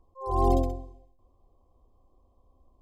Soft, cascading synth chord that indicates a video call being ended in an app.
alert, ringtone, video-call, synthesis, melodic, phone-call, mobile, cellphone, call, phone